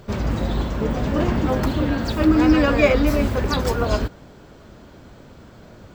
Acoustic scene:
park